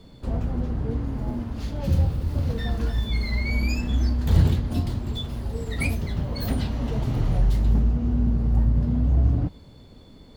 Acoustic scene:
bus